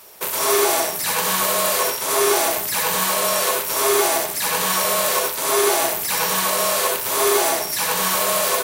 defective machine L38 m
Simulation of a defective screeching machine